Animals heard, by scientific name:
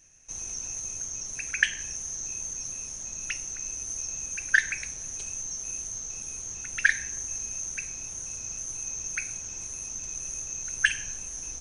Leptodactylus podicipinus